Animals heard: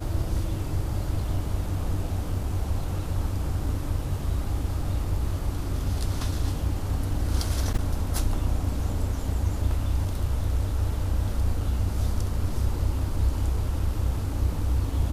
Black-and-white Warbler, Red-eyed Vireo